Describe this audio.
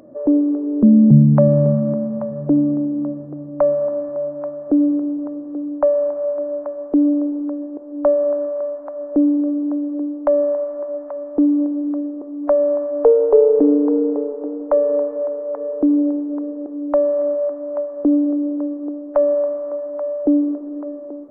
Project Nine - Time is of the Essence: Minimalist Tune
"Project Nine" is a sparse yet melodic minimalist tune that was written to be used in sequences where time is of the essence.
Thank you for listening.
APPLY THE FOLLOWING CREDIT IF THIS TRACK IS USED IN YOUR PRODUCTION:
📜 USAGE RIGHTS AND LIMITATIONS:
🎹 ABOUT THE ARTIST:
Creatively influenced by the likes of Vangelis, Jean Michel Jarre, KOTO, Laserdance, and Røyksopp, Tangerine Dream and Kraftwerk to name a few.
First and foremost, I would like to show my gratitude to you! My music would be meaningless if it weren't for you.
Take care, and I hope you enjoy this composition!
atmospheric, synth-pads, soundscape, lo-fi, synth, minimalist